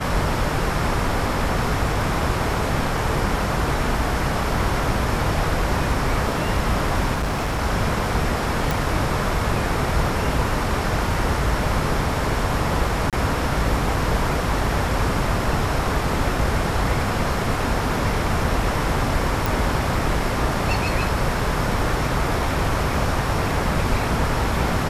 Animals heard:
Green Jay